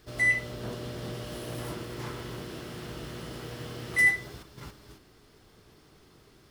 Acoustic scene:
kitchen